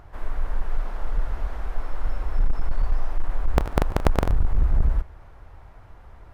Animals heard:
Black-throated Green Warbler